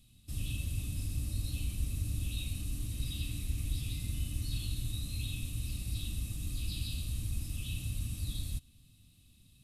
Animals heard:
Eastern Wood-Pewee, Red-eyed Vireo